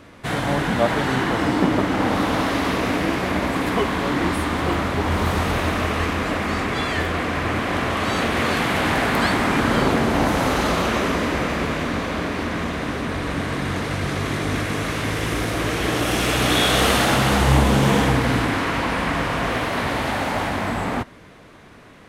Tbilisi traffic ambience and children playing
Used H2N to record children playing near the road.
26/04/2015 - Dighomi Massif, Tbilisi, Georgia.
street, tbilisi, traffic, kid